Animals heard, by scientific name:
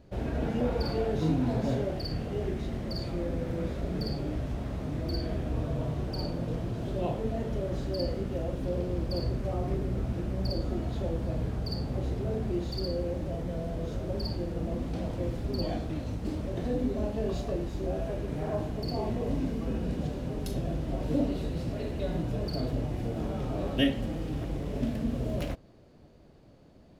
Acheta domesticus